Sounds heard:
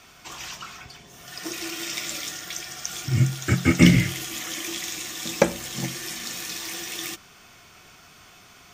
running water, toilet flushing